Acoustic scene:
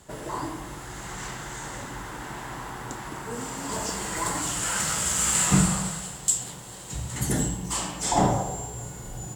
elevator